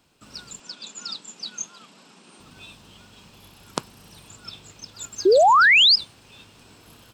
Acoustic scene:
park